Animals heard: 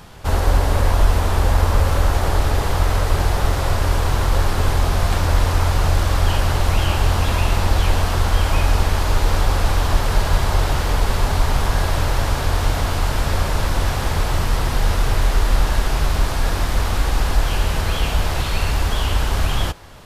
Eastern Wood pewee, Scarlet Tanager